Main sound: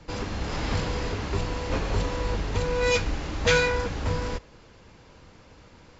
slide rail